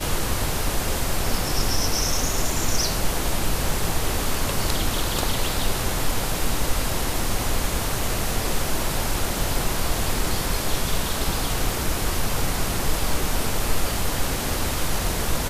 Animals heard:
Northern Parula, Northern Waterthrush